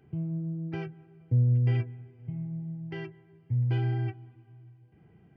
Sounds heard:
electric guitar, guitar, plucked string instrument, musical instrument, music